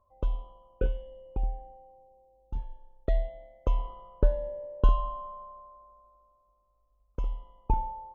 2023-01-07-childrens-toy-2x-contact-005
toy instrument recorded with contact microphones